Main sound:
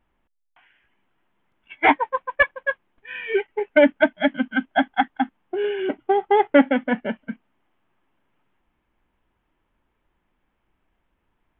laughter